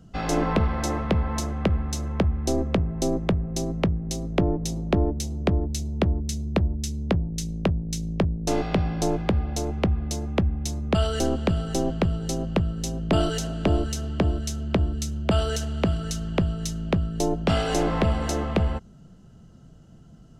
Nebula -techno house minitrack.110Bpm.